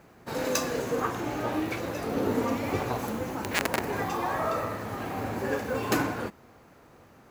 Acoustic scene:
cafe